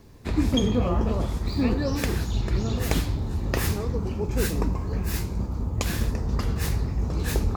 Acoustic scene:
park